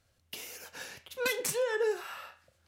Sneeze held but it escaped (tried to sing but sneezed instead)
I tried to sing but sneezed instead. It's one of those sneezes you try to hold.